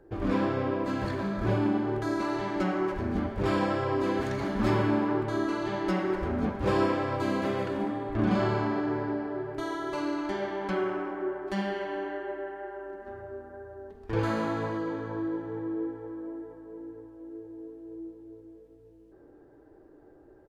E Minor Unicorn
Acoustic guitar with chorus effect.
experimental, chorus, guitar, instrumental, acoustic, music